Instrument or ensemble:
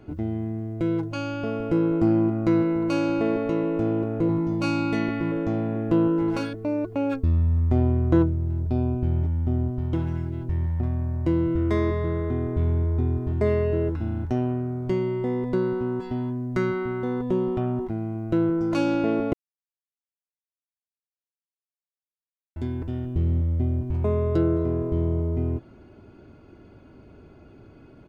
acoustic guitar